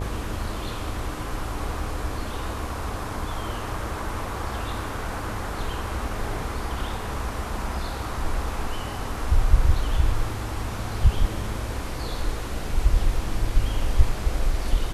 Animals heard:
Red-eyed Vireo